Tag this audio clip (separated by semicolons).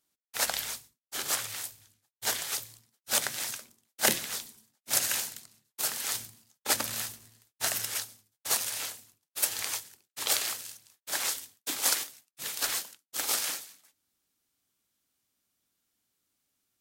Boots; Dirt; Foley; Footstep; Footsteps; Grass; Ground; Leather; Microphone; NTG4; Paper; Path; Pathway; Rode; Rubber; Run; Running; Shoes; Stroll; Strolling; Studio; Styrofoam; Tape; Walk; Walking; effect; sound